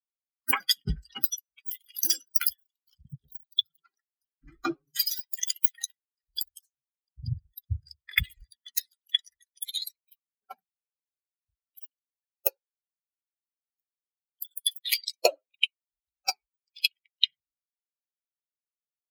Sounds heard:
door open close, footsteps, keychain, light switch